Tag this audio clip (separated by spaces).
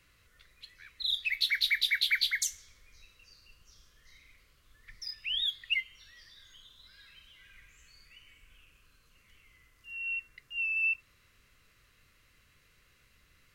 bird birdsong field-recording forest nature nightingale spring